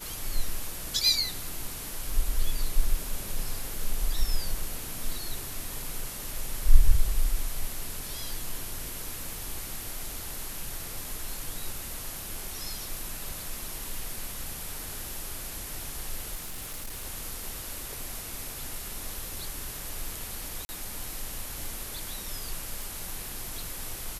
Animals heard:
Hawaii Amakihi, House Finch